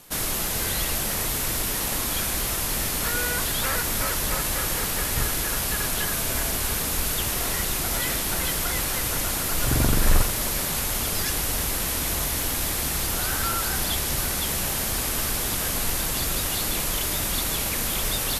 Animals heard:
Erckel's Francolin, Hawaii Amakihi, House Finch